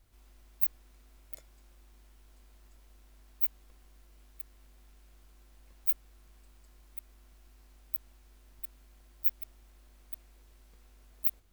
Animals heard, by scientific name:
Phaneroptera falcata